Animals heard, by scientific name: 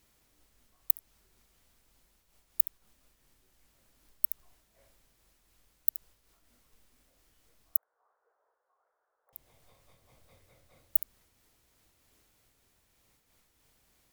Leptophyes laticauda